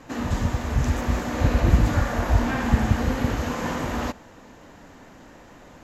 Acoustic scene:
subway station